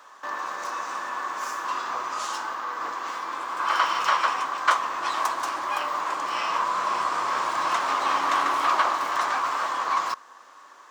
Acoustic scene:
bus